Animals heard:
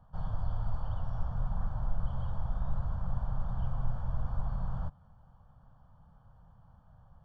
Black-throated Green Warbler, Eastern Wood pewee, Ovenbird, Red-eyed Vireo